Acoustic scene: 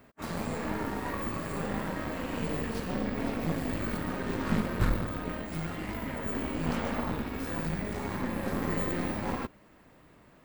cafe